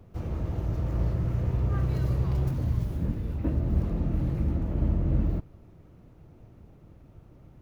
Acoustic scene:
bus